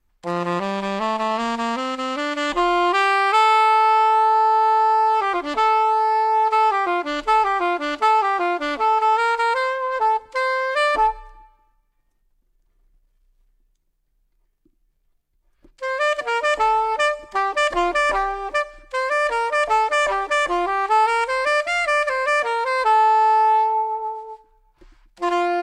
alto saxophone solo
alto, instrument, reed, saxophone